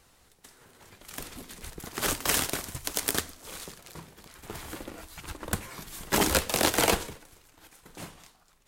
unwrapping parcel
Opening a parcel, sounds of parcel tape and tearing cardboard
parcel, sellotape, tape, unwrap, unwrapping